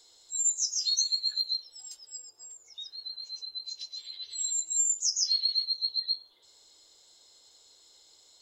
A Bluetit are singig around the birdfeding in the winter.
Mikrophones 2 OM1(line-audio)
Wind protect Röde WS8
birdfeed, soundscape, tit, Tits, tweet, whistle, zoom